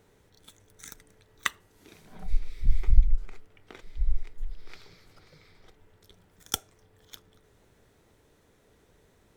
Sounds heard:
chewing and mastication